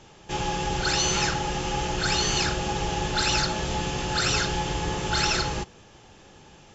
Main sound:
slide rail